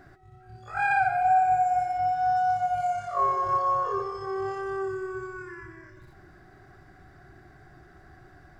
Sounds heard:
dog, domestic animals and pets, animal